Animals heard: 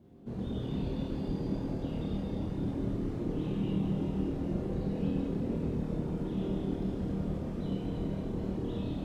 Black-throated Blue Warbler, Red-eyed Vireo, Winter Wren